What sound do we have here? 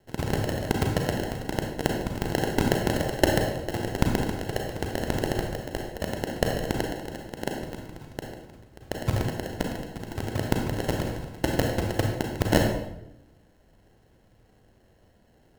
Recorded me bashing on the buttons of my SNES controller, as there weren't really any sound effects on here that captured the kind of button mashing I wanted, so I did my own!